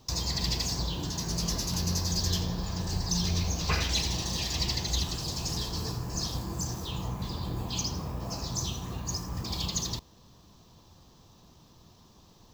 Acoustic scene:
residential area